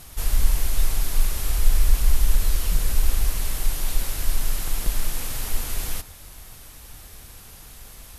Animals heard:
Hawaii Amakihi